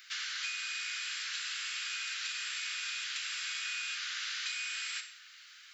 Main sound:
slide rail